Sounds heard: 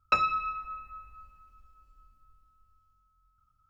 piano, keyboard (musical), musical instrument, music